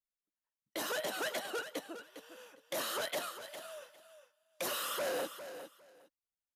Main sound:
cough